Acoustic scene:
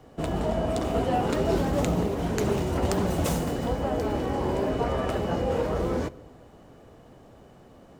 crowded indoor